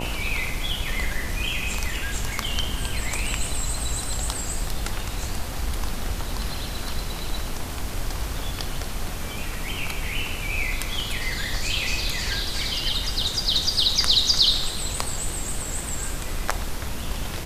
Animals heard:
Black-and-white Warbler, Dark-eyed Junco, Eastern Wood pewee, Ovenbird, Rose-breasted Grosbeak